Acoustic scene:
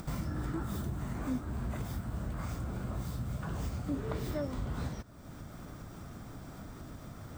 park